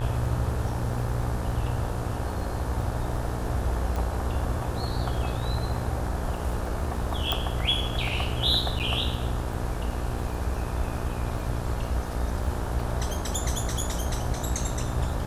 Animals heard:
Eastern Wood-Pewee, Hairy Woodpecker, Scarlet Tanager